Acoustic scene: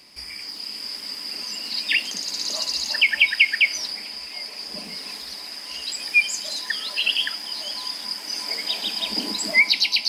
park